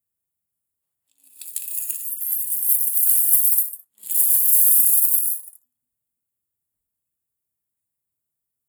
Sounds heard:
coin (dropping), domestic sounds and home sounds